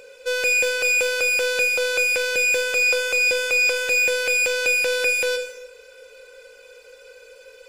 archi scifi alarm targeted 03
Science fiction alarm for being targeted by a weapon. Synthesized with KarmaFX.